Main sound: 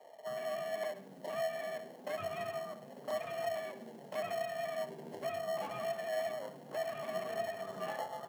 mosquito